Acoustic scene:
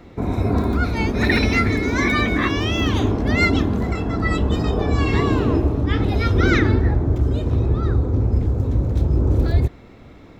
residential area